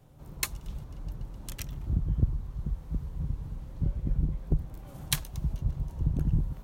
Breaking of a branch